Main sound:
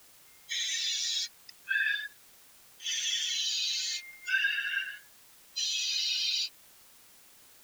sniff